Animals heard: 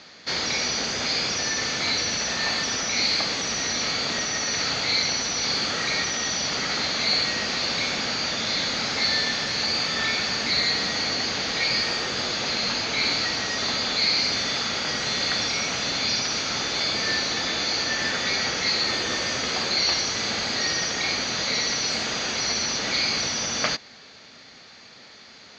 Little Tinamou